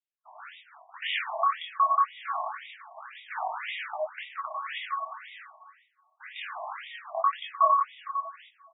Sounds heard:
phone ringing, wardrobe drawer open close